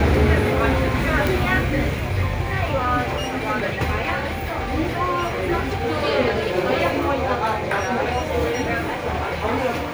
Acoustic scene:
crowded indoor